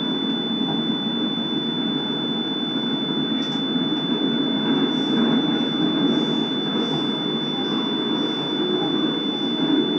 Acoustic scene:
subway